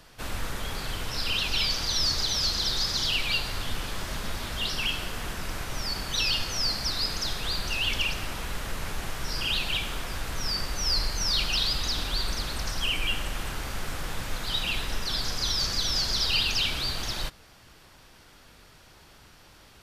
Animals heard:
Louisiana Waterthrush, Ovenbird, Red-eyed Vireo